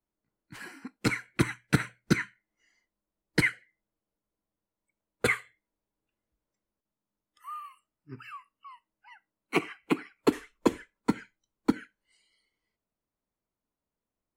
Wounded coughing
a moan for your hurt person needs
dying, groan, moan, wound